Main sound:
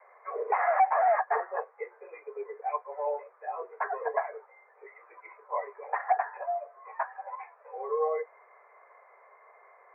cough